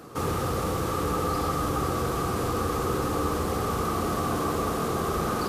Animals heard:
Yellow-bellied Flycatcher